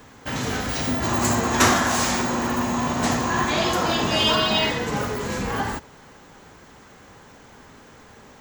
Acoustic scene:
crowded indoor